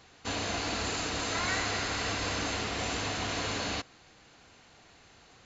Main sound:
fan